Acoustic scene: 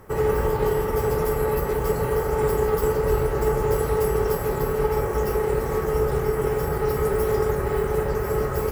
restroom